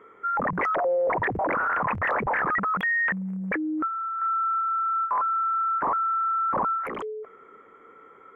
Starting with a broken beep, followed by some sounds that remind me of Spectrum games cassettes and ending with some 'echo' kind of sounds as I lowered the feedback volume..
Created with a feedback loop in Ableton Live.
The pack description contains the explanation of how the sounds where created.
feedback, bleep, fake-spectrum, beep, pitch-tracking, Frequency-shifter, broken, circuit-bent